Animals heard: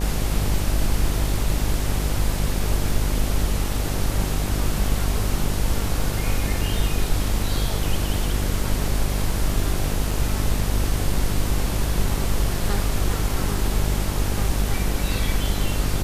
Purple Finch, Swainson's Thrush